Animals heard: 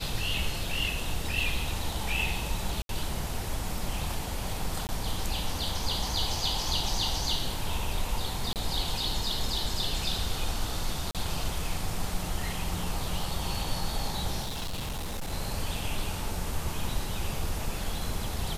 Black-throated Blue Warbler, Black-throated Green Warbler, Great Crested Flycatcher, Ovenbird, Red-eyed Vireo